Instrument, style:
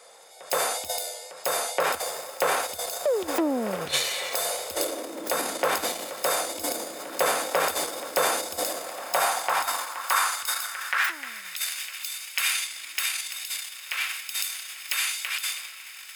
drum kit, rock